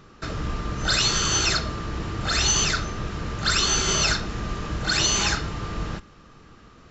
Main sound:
slide rail